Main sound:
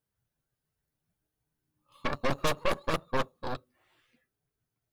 laughter